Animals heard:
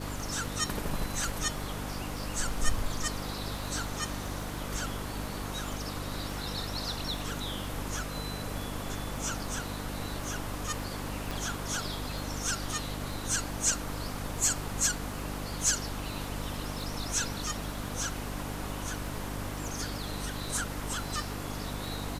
Fox Sparrow, Green-tailed Towhee, Mountain Chickadee, Steller's Jay